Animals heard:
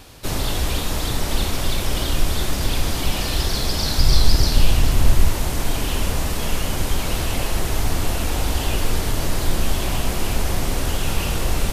Ovenbird, Red-eyed Vireo